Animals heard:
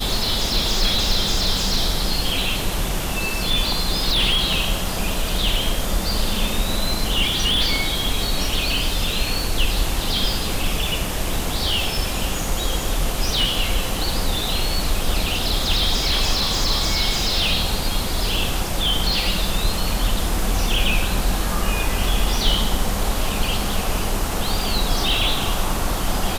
Blue-headed Vireo, Eastern Wood pewee, Hermit Thrush, Ovenbird, Red-eyed Vireo